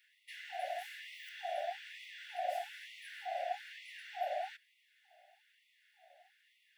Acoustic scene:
subway